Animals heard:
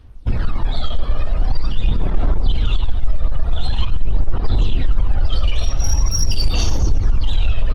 Black-throated Green Warbler, Red-eyed Vireo